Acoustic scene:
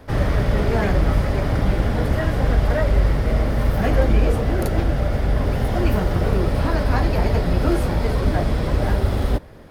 bus